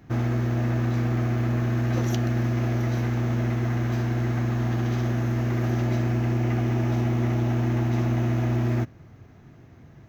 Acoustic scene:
kitchen